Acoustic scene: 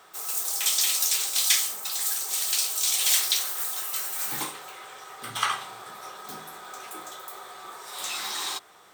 restroom